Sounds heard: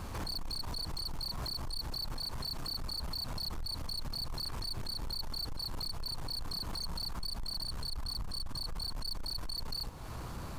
cricket, insect, wild animals, animal